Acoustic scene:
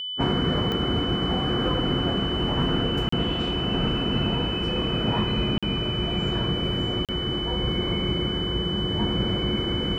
subway